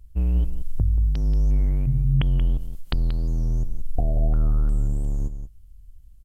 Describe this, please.
SH-5-260 088bpm
Sample and Hold + VCF and manual filter sweeps
analog, filter, hold, roland, sample, sh-5, synthesizer, vcf